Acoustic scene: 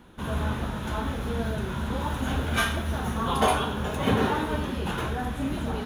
restaurant